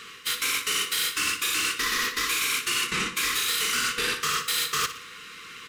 robot rhythm
robot sound machine recorded and processed with vst and keyboard
artificial, electromechanics, electronics, fantasy, industrial, machine, machinery, mechanical, robot, robotics, science-fiction, sci-fi